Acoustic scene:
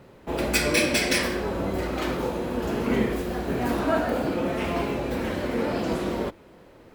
cafe